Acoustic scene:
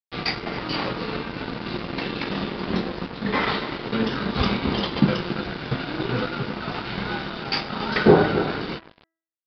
restaurant